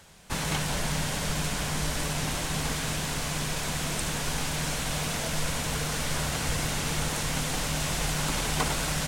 huge rain
heavy-rain, nature, rain, sky, weather